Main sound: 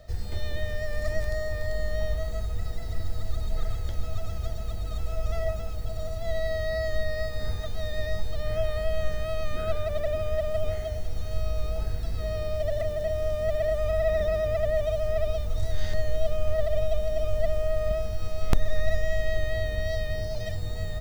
mosquito